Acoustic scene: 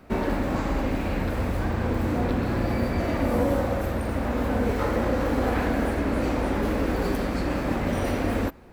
subway station